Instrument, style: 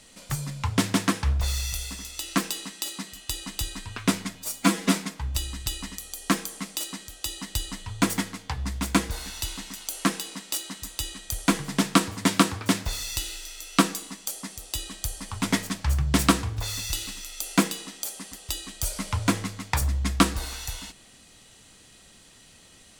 drum kit, afrocuban